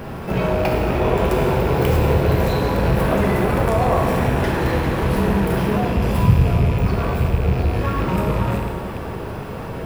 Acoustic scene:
street